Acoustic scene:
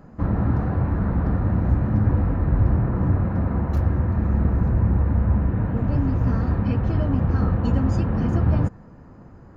car